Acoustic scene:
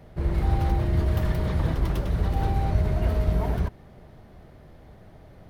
bus